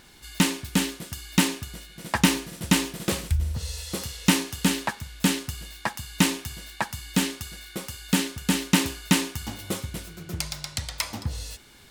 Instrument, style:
drum kit, afrocuban